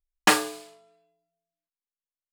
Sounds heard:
snare drum, drum, percussion, musical instrument, music